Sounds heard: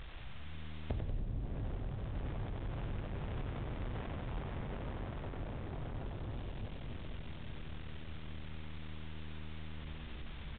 explosion